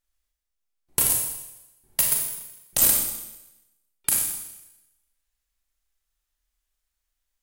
Dropping coins on other coins.
Enjoy!
cash, change, coin, coins, currency, diamond, dime, drop, dropped, dropping, euro, fall, gold, metal, money, nickel, pay, payment, penny, quarter, roll, trade